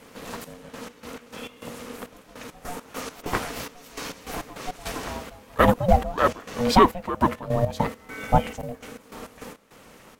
dec2016 Naiwasha Lake flower greehouse ambient Kenya
Kenya, Naiwasha Lake, flower greehouse, ambients
Africa, ambient, flower, greehouse, Kenya, Lake, Naiwasha